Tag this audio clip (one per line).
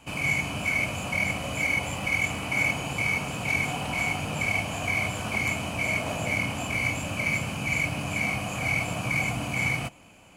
frog-peeps
Night-garden-noises
night-in-farm-country